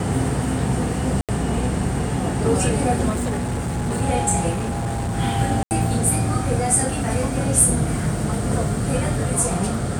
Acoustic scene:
subway